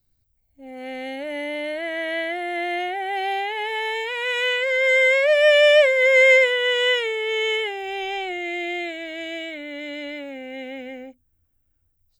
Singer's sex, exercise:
female, scales